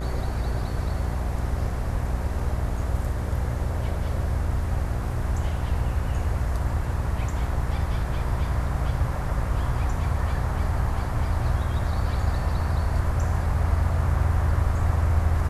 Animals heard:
American Goldfinch, Baltimore Oriole, Northern Cardinal